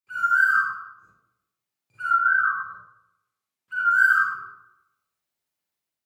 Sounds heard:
bird, wild animals, animal